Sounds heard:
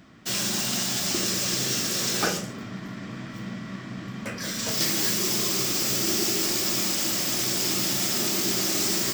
running water